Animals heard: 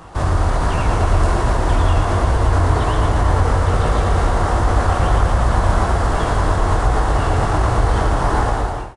Red-eyed Vireo